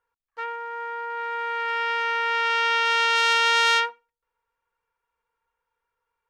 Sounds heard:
trumpet, brass instrument, musical instrument, music